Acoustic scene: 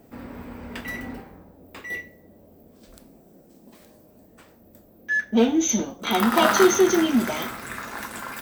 kitchen